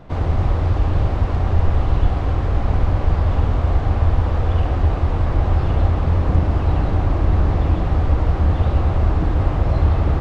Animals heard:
Red-eyed Vireo